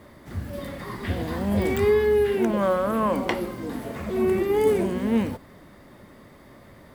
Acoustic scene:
restaurant